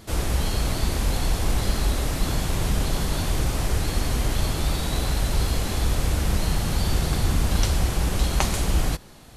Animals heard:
American Goldfinch